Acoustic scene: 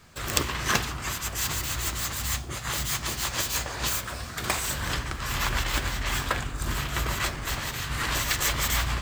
kitchen